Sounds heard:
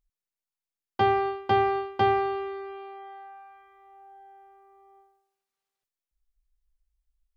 piano, keyboard (musical), musical instrument, music